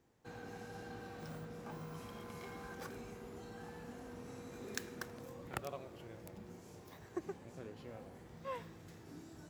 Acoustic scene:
cafe